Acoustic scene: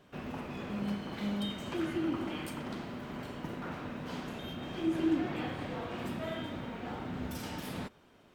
subway station